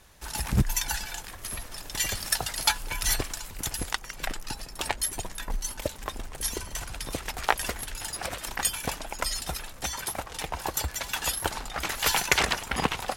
horse steps and chain
Close up of loud horse steps on a forest soil, the a few steps on a road. Rattling of metalic chains.
Frane, jan 2023.
recorded with Shoeps CMC6 MK41
recorded on Sounddevice mixpre6